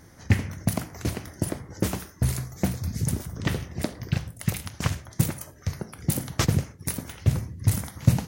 Various running steps - wood, concrete, carpet